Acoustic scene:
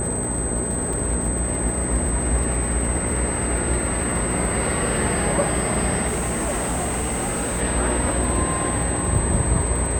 street